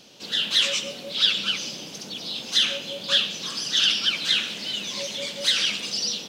20130418 dawn.country.house02
Longish recording of the bird morning chorus around a country house near Castelo de Vide (Alentejo, Portugal). Recorded with Audiotechnica BP4025, Shure FP24 preamp, PCM-M10 recorder. Will somebody notice this recording is great? Esta grabación es cojon**da, espero que alguien se de cuenta